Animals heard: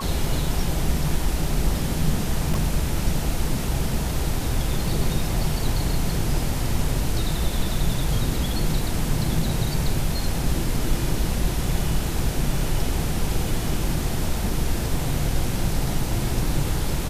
Ovenbird, Winter Wren